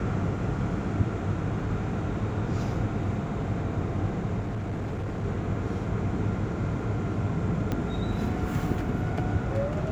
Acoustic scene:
subway